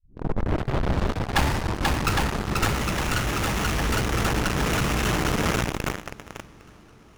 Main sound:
valve